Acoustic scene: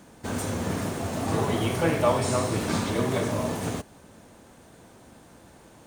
cafe